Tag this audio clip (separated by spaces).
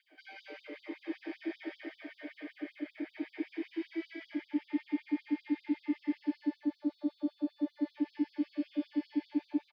guitar feedback